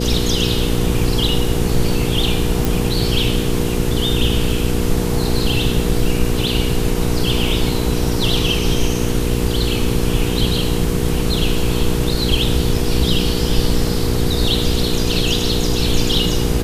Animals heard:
Black-throated Blue Warbler, Ovenbird, Red-eyed Vireo